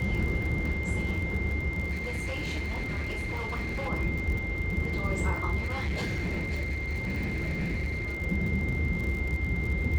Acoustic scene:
subway